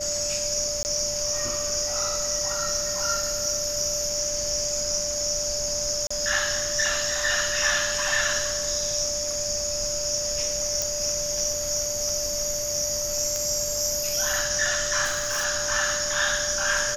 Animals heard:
Black-faced Antthrush, Mealy Parrot, White-rumped Sirystes, Wing-barred Piprites